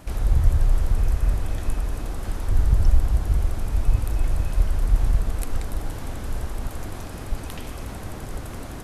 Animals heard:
Tufted Titmouse